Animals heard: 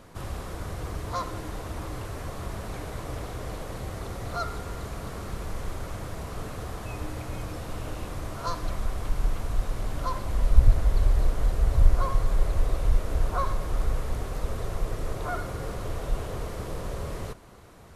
Canada Goose